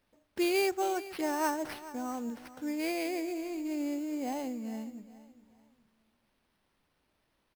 Female Voc txt You know the people just from the screen
Some short pieces of never released song
lyrics, voice, female